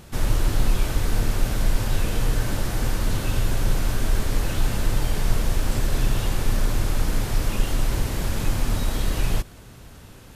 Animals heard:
Red-eyed Vireo